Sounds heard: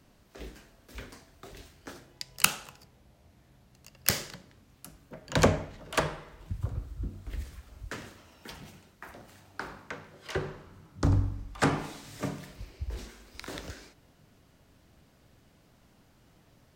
door open close, footsteps, light switch